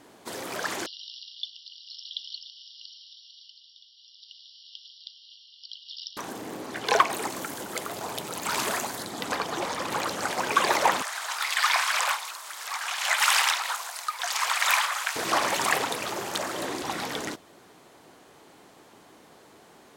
Recording of a lake near Almere in the Netherlands. M/s decoded.